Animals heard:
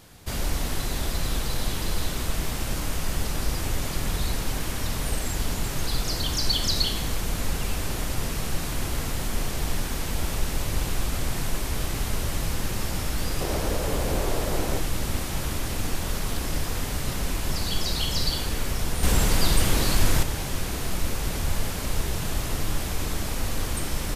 Black-throated Green Warbler, Ovenbird